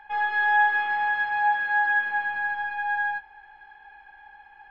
simple drone sound, created by using Ableton's Operator plus some Granulator and effects.
It can be used as a subtle background noise to make your scene tenser or etc.
you get it
experiment with volume automation